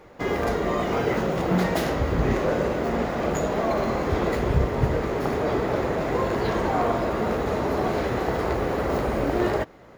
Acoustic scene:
crowded indoor